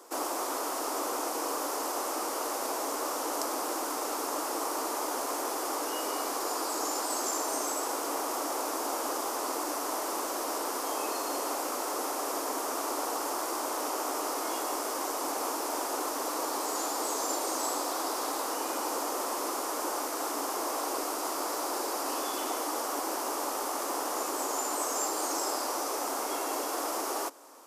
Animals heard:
Black-throated Blue Warbler, Blackburnian Warbler, Ovenbird, Wood Thrush